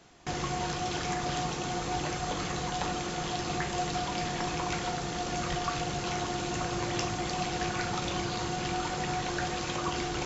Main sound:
pump